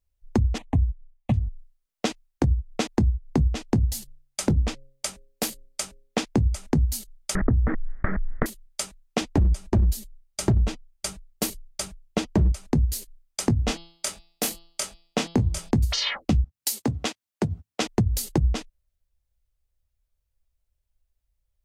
Drums track of Somy